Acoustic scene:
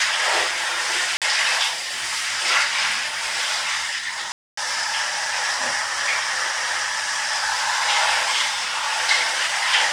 restroom